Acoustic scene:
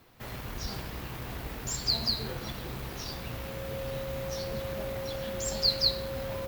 park